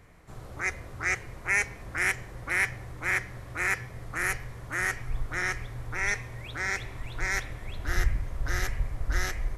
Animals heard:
Mallard, Northern Cardinal